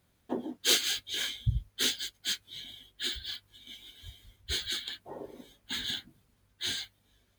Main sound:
sniff